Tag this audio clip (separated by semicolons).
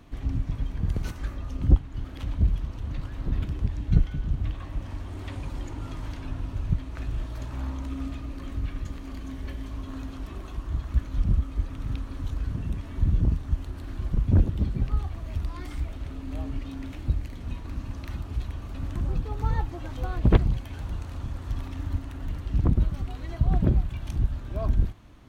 breeze; voices; ambient; soundscape; field-recording; ambience; wind; yacht